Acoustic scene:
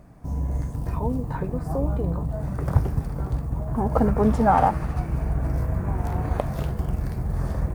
car